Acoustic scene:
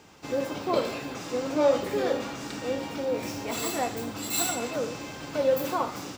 restaurant